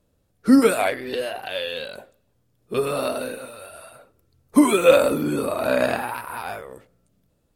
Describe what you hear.
dumb moans
Me moan and roar in my recorder like aggressive lunatic